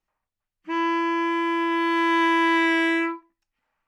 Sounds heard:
wind instrument and woodwind instrument, musical instrument, music